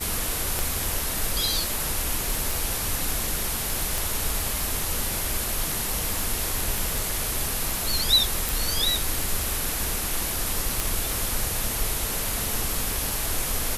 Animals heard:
Hawaii Amakihi